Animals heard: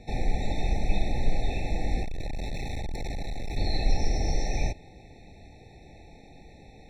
Black-throated Blue Warbler, Black-throated Green Warbler, Red-eyed Vireo